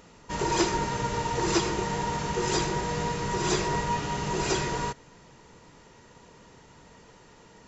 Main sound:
slide rail